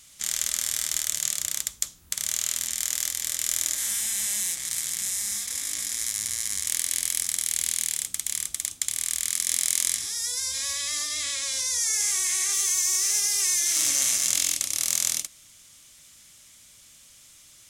Recording of the hinge of a door in the hallway that can do with some oil.